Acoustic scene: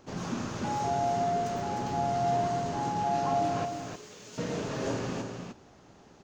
subway station